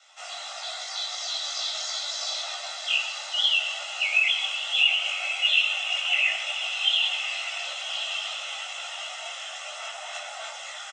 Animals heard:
Ovenbird, Scarlet Tanager